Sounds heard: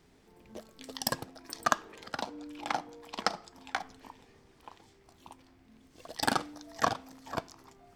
chewing and mastication, dog, domestic animals and pets, animal